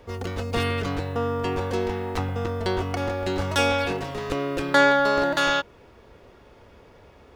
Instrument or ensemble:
acoustic guitar